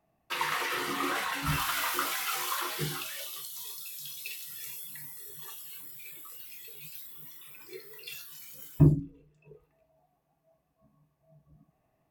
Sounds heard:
running water, toilet flushing